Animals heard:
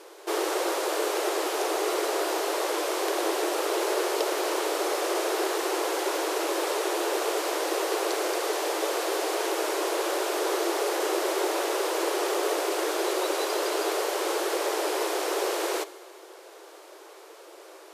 Yellow-rumped Warbler